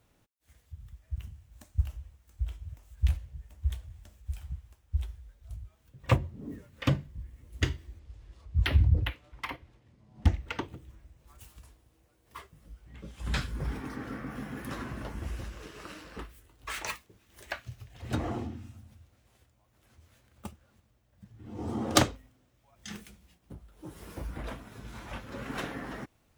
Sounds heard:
door open close, footsteps, light switch, wardrobe drawer open close